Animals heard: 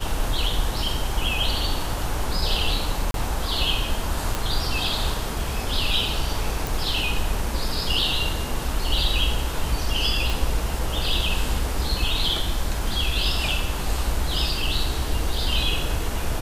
Red-eyed Vireo